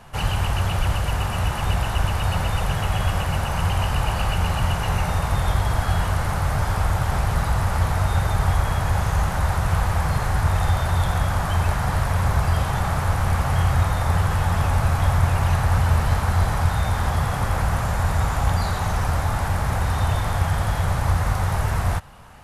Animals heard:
Black-capped Chickadee, Gray Catbird, Northern Flicker